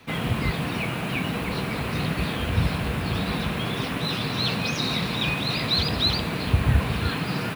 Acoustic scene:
park